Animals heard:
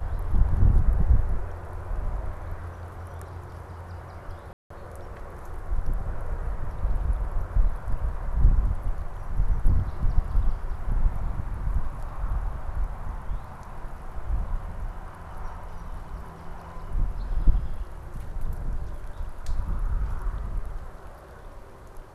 Northern Cardinal, Red-winged Blackbird, Song Sparrow